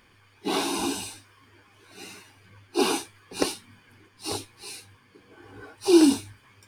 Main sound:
sniff